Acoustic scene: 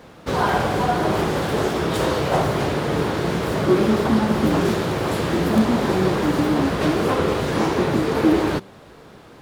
subway station